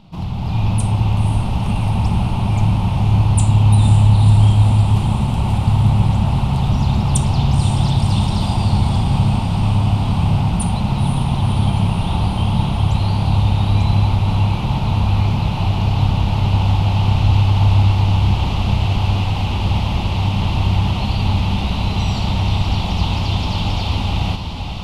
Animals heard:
American Robin, Eastern Wood-Pewee, Ovenbird, Warbling Vireo